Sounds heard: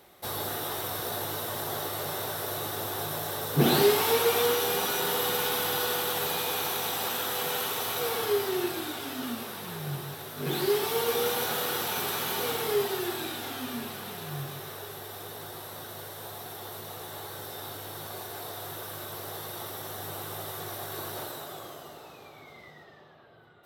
vacuum cleaner